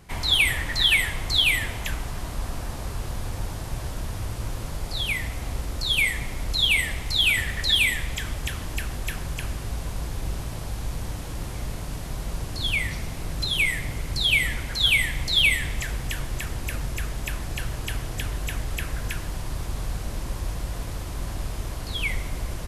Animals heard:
Northern Cardinal